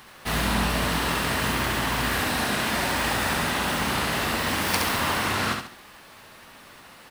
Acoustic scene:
residential area